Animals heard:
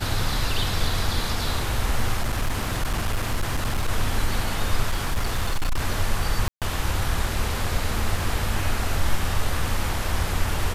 Ovenbird, Red-eyed Vireo, Winter Wren